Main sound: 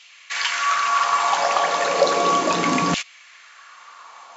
pump